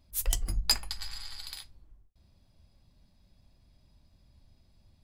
Unsealing of a beer bottle;
The gas comes out of the bottle;
Beer cap falls onto the table;